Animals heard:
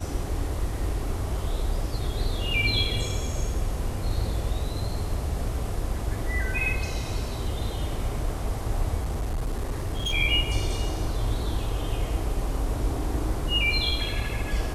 Eastern Wood-Pewee, Veery, Wood Thrush